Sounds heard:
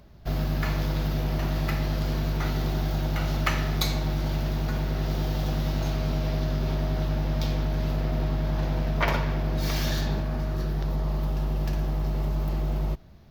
cutlery dishes, microwave